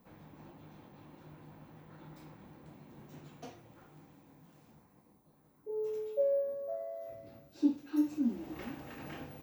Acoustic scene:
elevator